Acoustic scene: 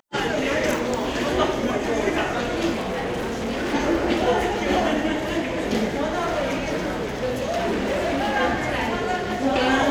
crowded indoor